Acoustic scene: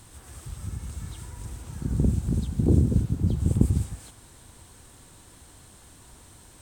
park